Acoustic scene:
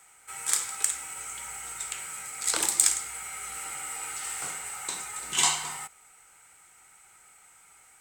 restroom